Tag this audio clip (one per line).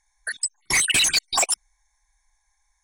annoying
computer
damage
destroy
destruction
digital
error
extreme
file
glitch
hard
harsh
metalic
noise
noise-channel
noise-modulation
random
scratch
sound-design